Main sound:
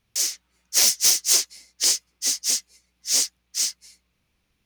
sniff